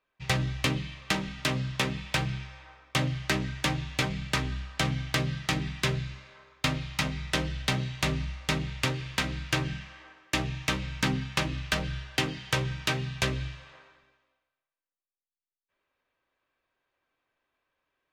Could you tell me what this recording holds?
Deep House in Serum.
Dance, EDM, Electro, House, Techno